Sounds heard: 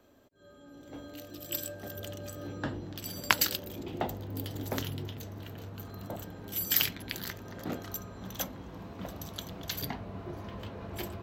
footsteps, keychain, phone ringing